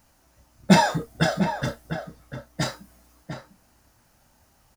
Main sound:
cough